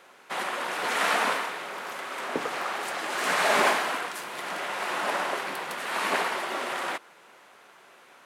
Recorded at Gandía`s beach, Valencia, Spain. Calm waves, and subtle sounds of people walking along the shore.